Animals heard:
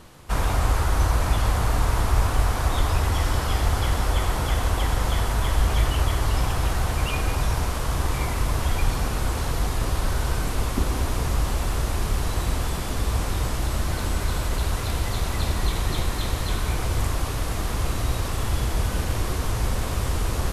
Northern Cardinal